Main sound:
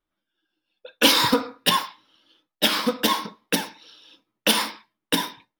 cough